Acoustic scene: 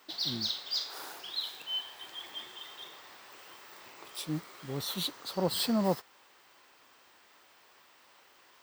park